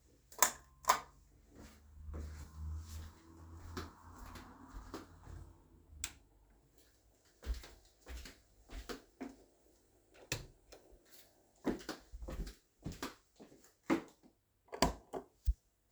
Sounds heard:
footsteps, light switch